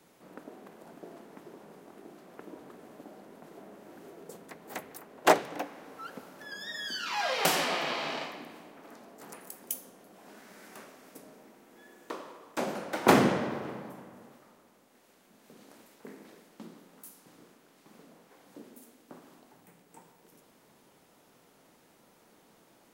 Squeaky door opens to a reverberant doorway hall, then closing and a few footsteps. Soundman OKM mics into Sony PCM M10